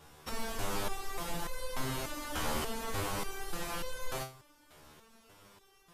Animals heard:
Green-tailed Towhee, Western Tanager, Yellow-rumped Warbler